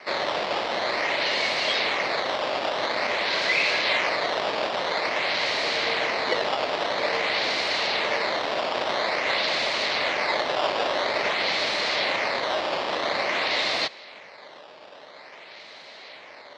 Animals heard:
Hermit Thrush, Ovenbird, Swainson's Thrush